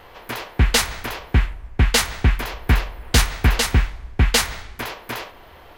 The Aggressives Loop 1 Bpm 100 - Nova Sound
1, 100, Aggressive, Aggressives, Bpm, Drum, Loop, Nova, Sound, The